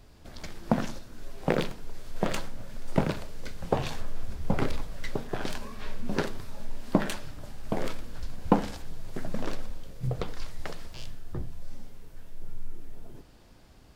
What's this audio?
man walking away indoors with leather leathery shoes footsteps foley
away, foley, footsteps, indoors, leather, leathery, man, shoes, walking